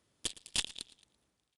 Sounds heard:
crack, crushing